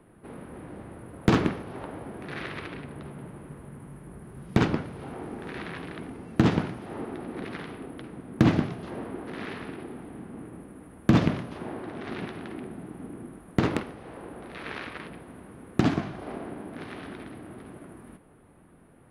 Due to the Corvid-19 pandemic all organised firework displays were cancelled to prevent large gatherings of people. Many private individuals held their own firework displays.
This recording was made with a DIY SASS microphone consisting of 2 x 4 EM-172 microphones.